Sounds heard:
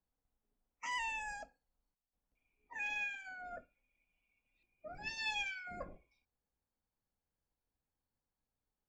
meow, cat, domestic animals and pets, animal